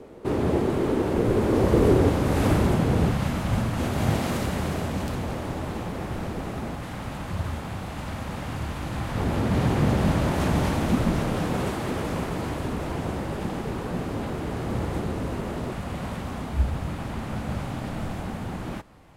Mar escollera frente ola
Ola de mar golpeando de frente.
Sea wave frontal hit.
mar, ocean, sea